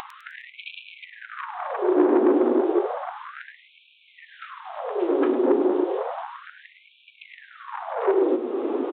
STE-050-quiet rumble thunder
Live recording of a thunderstorm with a long rumble.
recording, rumble, Thunder